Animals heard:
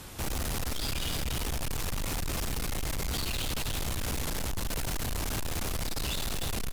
Red-eyed Vireo